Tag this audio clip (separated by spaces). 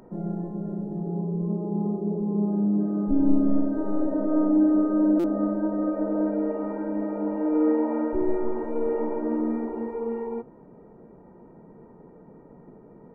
bittersweet cinematic film melancholic melancholy movie procedural sad slow